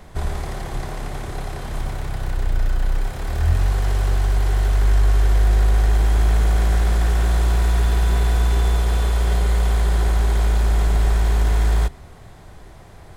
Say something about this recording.
MERCEDES long drive with speed
This recording i did to a short film, it is a miks of several microphones in motor biheind the car and near the wheel. I used dpa dpa lavalier mkh 406 schoeps cmc 5 and mkh 60.